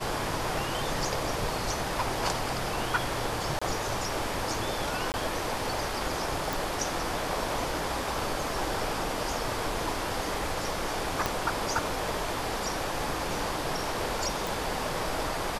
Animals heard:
Rufous-capped Warbler